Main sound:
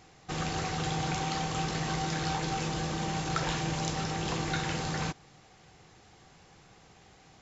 pump